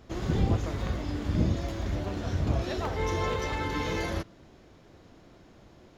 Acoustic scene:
street